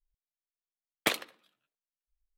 Smashing Can 02
aluminum, beer, beverage, can, drink, metallic, object, soda